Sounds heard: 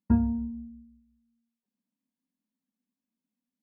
bowed string instrument, musical instrument, music